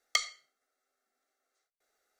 Sticks of God 009
drum, drumkit, god, real, stick